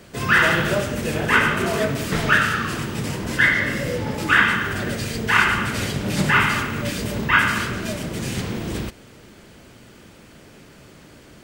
Airport Lounge Brisbane 2
Ambient sounds of terminal lounge. Recording chain: Panasonic WM61-A microphones - Edirol R09HR